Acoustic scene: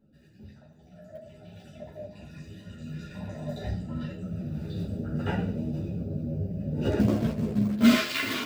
restroom